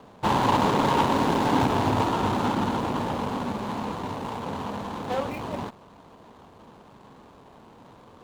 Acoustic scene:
street